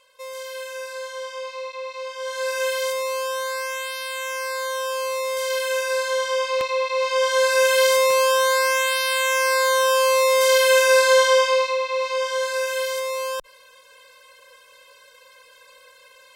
Soundsample from the Siel Opera 6 (Italy, 1982)
used for software samplers like halion, giga etc.
Sounds like the 8bit-tunes from C64
Note: C5
6, analog, analogue, c, c64, commodore, keyboard, opera, sample, samples, siel, synth, synthie